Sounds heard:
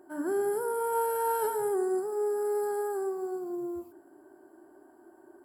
female singing, human voice, singing